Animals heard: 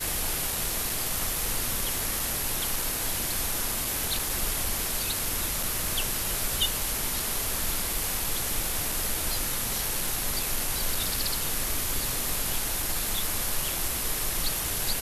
Hawaii Amakihi, House Finch, Warbling White-eye